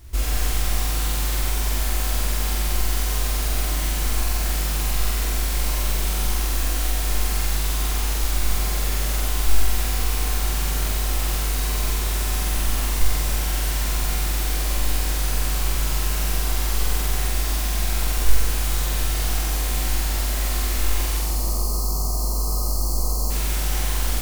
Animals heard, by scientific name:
Phaneroptera falcata